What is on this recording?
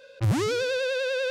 Short sound effects made with Minikorg 700s + Kenton MIDI to CV converter.